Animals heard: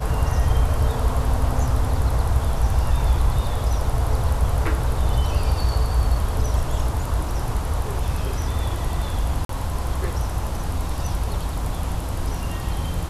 Blue Jay, Eastern Kingbird, Red-winged Blackbird, Wood Thrush